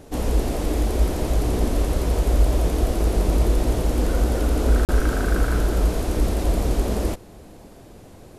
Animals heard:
Downy Woodpecker